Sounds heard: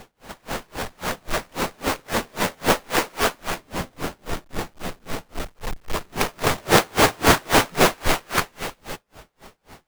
waves and surf, ocean, water